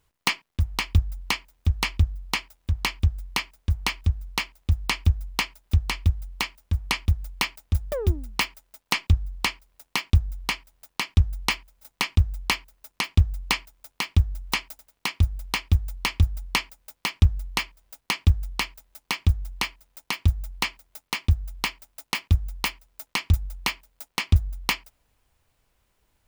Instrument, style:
drum kit, latin